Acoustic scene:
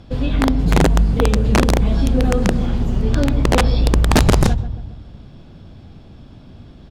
bus